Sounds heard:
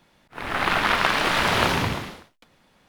waves and surf, ocean, water